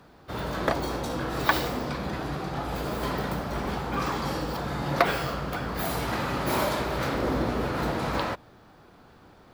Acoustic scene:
restaurant